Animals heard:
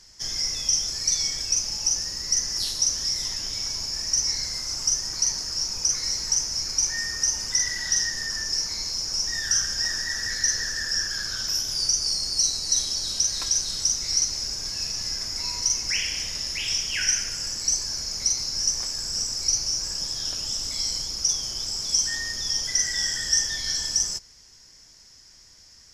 Black-capped Becard, Black-faced Antthrush, Black-tailed Trogon, Buff-throated Woodcreeper, Dusky-capped Greenlet, Gray Antbird, Hauxwell's Thrush, Long-billed Woodcreeper, Long-winged Antwren, Screaming Piha, Thrush-like Wren, unidentified bird